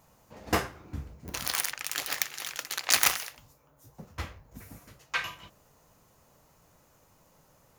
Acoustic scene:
kitchen